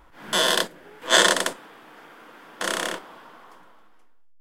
creak window short
The window at my work creaks real bad. Try downpitching this sound a lot, that's more fun. Recorded with Zoom H4n
creak, close, shorter, window